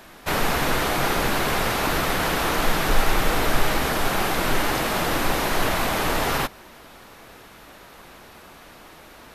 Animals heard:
White-crowned Sparrow